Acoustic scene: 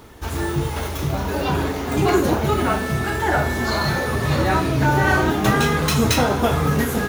cafe